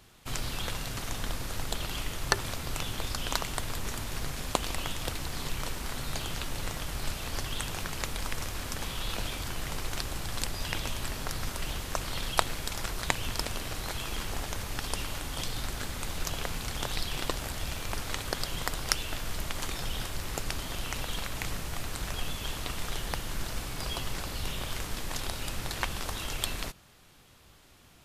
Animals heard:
Red-eyed Vireo